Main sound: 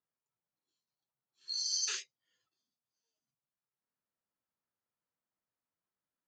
sniff